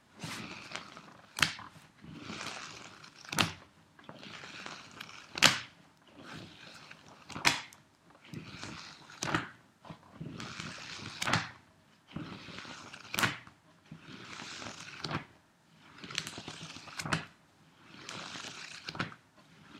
sound from opening and closing a book
sound from a book opening and closing